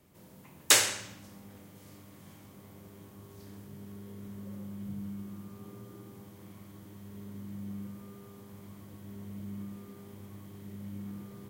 20180831.ceiling.fan starting
Noise of a Westinghouse ceiling fan, starting. Sennheiser MKH60 + MKH30 into SD Mixpre-3. Decoded to mid-side stereo with free Voxengo plugin.
air, heat, wind